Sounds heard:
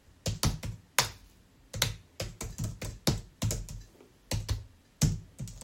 keyboard typing